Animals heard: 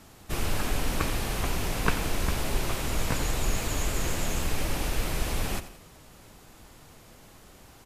Black-and-white Warbler